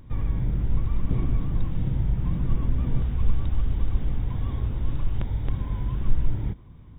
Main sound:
mosquito